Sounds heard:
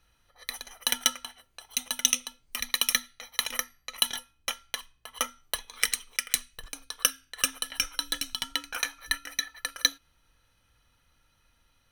chink and clink, glass